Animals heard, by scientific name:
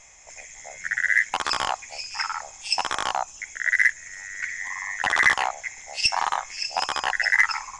Dendropsophus minutus, Phyllomedusa sauvagii, Pithecopus azureus